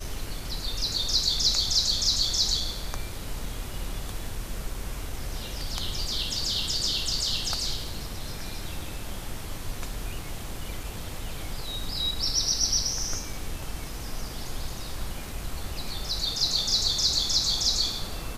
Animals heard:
Black-throated Blue Warbler, Chestnut-sided Warbler, Hermit Thrush, Mourning Warbler, Ovenbird